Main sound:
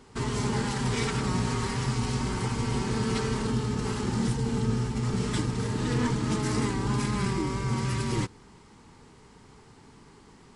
insect buzz